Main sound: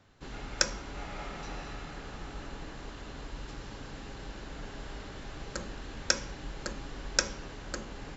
valve